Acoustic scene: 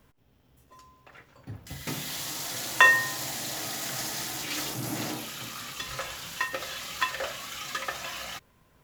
kitchen